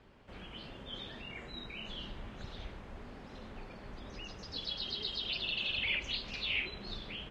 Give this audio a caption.
This is a field recording in a village of 12 inhabitants, called Urgueira, belonging to the municipality of Águeda near the Serra do Caramulo in Portugal.